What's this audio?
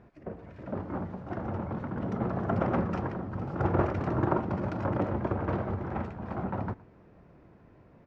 Recycle Bin Roll Stop Plastic Wheel Cement 2
roll, recycle-bin